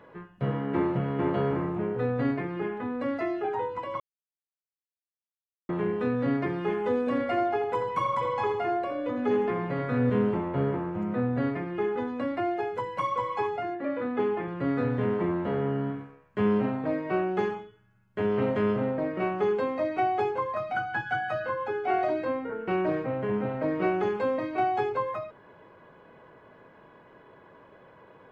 Practice Files from one day of Piano Practice (140502)